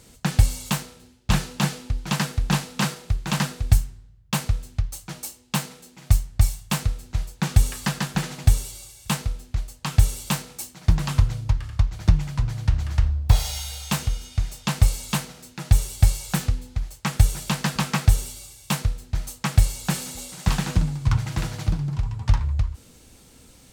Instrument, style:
drum kit, funk